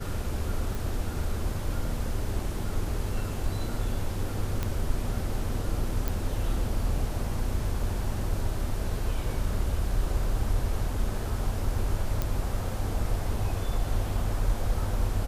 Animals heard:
American Crow, Hermit Thrush